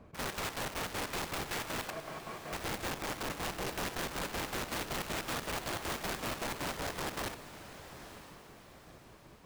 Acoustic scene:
subway